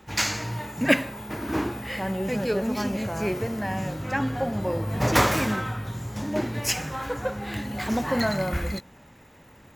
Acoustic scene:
cafe